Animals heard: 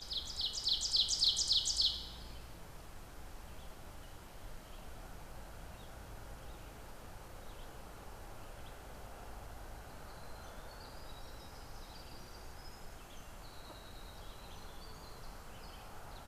Ovenbird, Red-eyed Vireo, Winter Wren